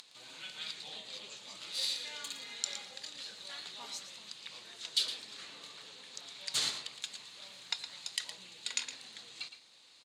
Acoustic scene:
crowded indoor